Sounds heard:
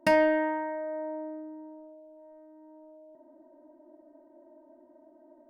acoustic guitar, guitar, plucked string instrument, musical instrument, music